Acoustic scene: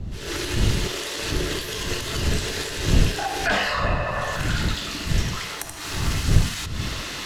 restroom